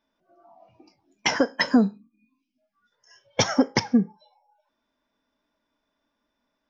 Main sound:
cough